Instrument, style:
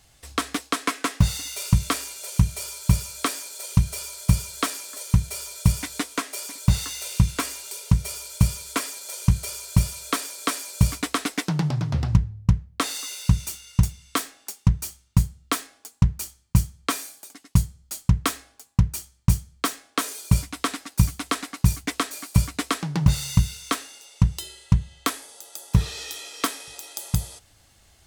drum kit, rock